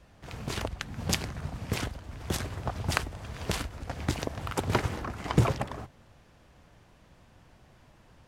Footsteps Walking Boot Gravel to Pontoon
A selection of short walking boot sounds. Recorded with a Sennheiser MKH416 Shotgun microphone.
outdoors, foley, walkingboots, footsteps, sfx, gravel, boots, pontoon, crunch, water